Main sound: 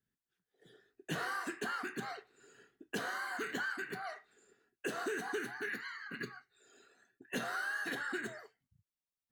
cough